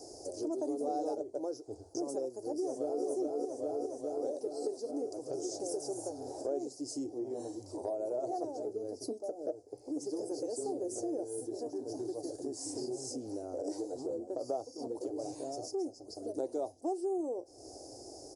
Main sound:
speech